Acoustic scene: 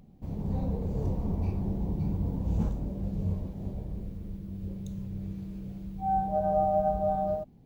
elevator